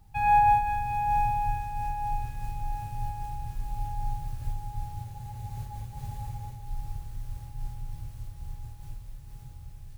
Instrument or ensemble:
grand piano